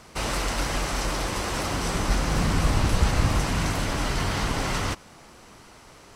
VN860880 storm lightning
flood, lightning, storm